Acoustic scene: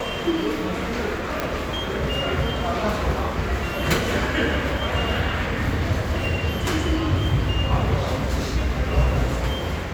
subway station